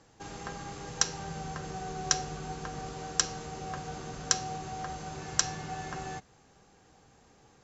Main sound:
valve